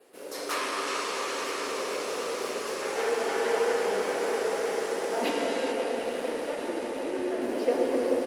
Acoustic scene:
restaurant